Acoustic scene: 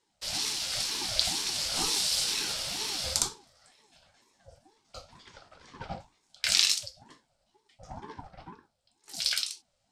restroom